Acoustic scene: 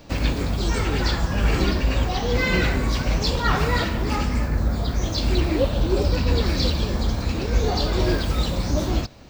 park